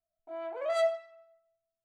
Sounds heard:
brass instrument, musical instrument, music